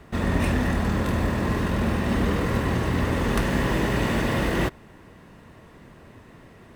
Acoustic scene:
residential area